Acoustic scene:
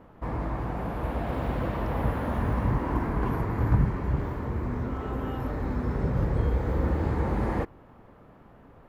street